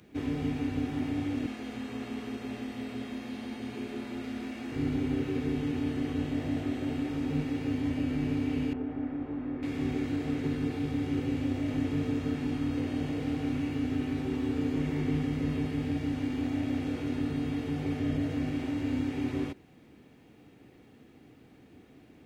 Seemless loop with brainwave synchronization to around 5 Hz (theta wave) for relaxation. Like the EngineRoomSteady sound but created with much higher tones. Despite their discordance, the overall effect can be soothing if kept at a low level.